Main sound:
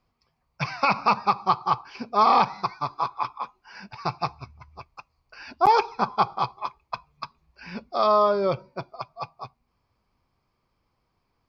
laughter